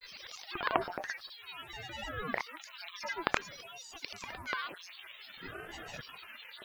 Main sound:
mosquito